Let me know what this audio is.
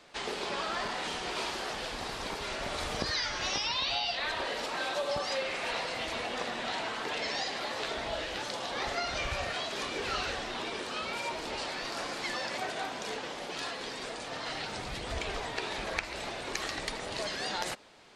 newjersey OC musicpier mono
Monophonic sound out front of the music pier on the boardwalk in Ocean City recorded with DS-40 and edited and Wavoaur.